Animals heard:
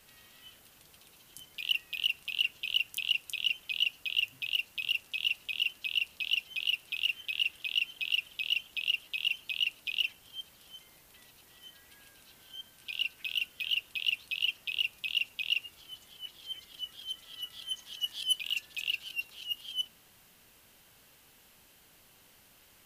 Pygmy Batis, Yellow-breasted Apalis